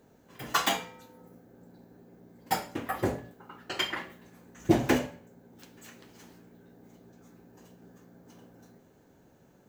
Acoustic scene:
kitchen